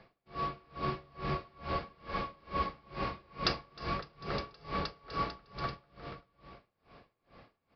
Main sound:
valve